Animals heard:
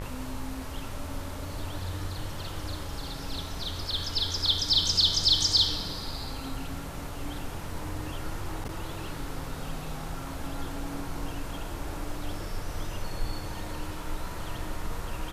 Black-throated Green Warbler, Ovenbird, Pine Warbler, Red-eyed Vireo